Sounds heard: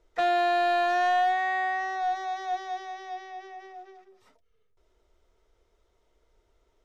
wind instrument and woodwind instrument, musical instrument, music